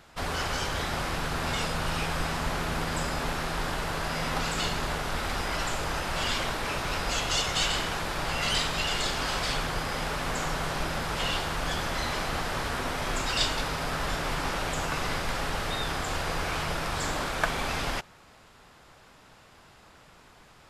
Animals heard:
Crimson-fronted Parakeet, Rufous-capped Warbler